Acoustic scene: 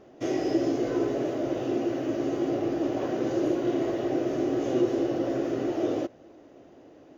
subway station